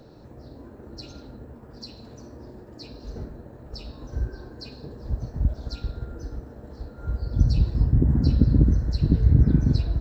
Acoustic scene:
residential area